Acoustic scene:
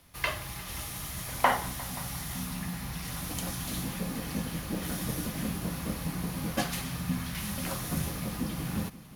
restroom